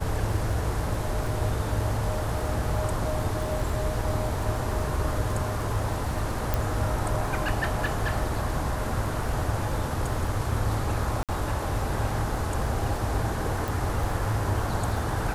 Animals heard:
American Robin